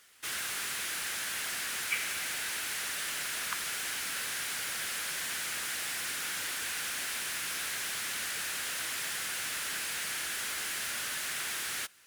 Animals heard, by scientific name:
Barbitistes serricauda